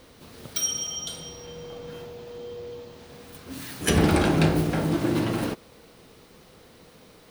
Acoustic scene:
elevator